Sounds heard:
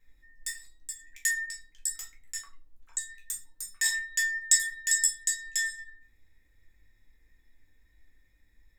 chink and clink, glass